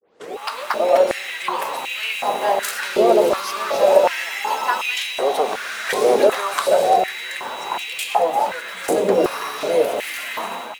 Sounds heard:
chatter, crowd, conversation, human group actions, speech, human voice